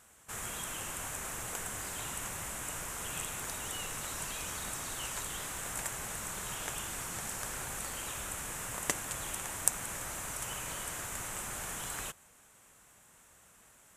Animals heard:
Ovenbird, Red-eyed Vireo, Scarlet Tanager